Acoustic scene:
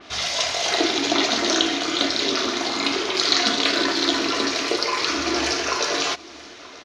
restroom